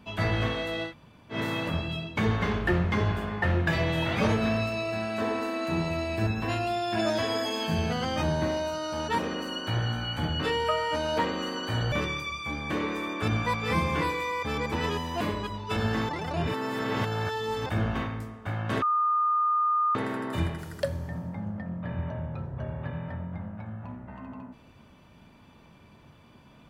Passion Tango with fascinating rhythm and a strong character.
It will be good for films, advertisings, multimedia projects, podcasts.
Thank you for listening
Thank you for your support!
My Life Is Music
love, energetic, accordion, dance, latin, piano, tango